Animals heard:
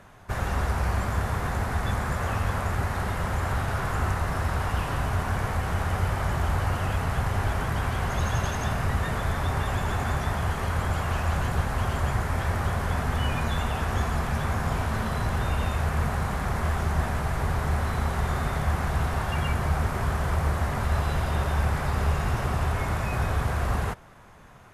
Blue Jay, Wood Thrush